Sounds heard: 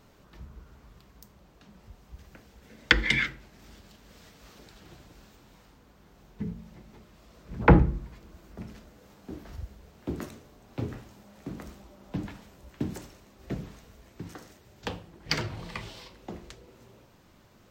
door open close, footsteps, wardrobe drawer open close